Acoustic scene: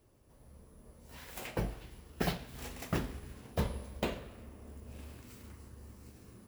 elevator